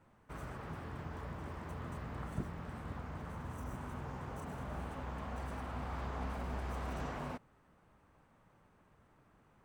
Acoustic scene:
street